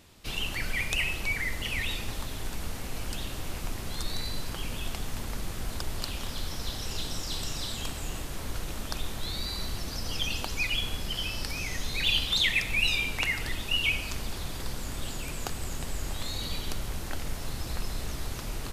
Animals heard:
Black-and-white Warbler, Black-throated Blue Warbler, Blackburnian Warbler, Chestnut-sided Warbler, Great Crested Flycatcher, Hermit Thrush, Ovenbird, Red-eyed Vireo, Rose-breasted Grosbeak